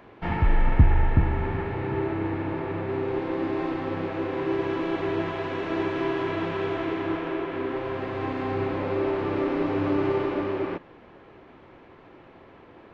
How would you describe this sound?
saying good bye before battle music for war game in vr
did this on keyboard hope you like it :)